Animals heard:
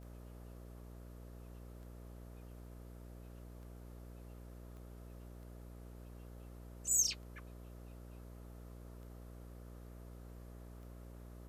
American Robin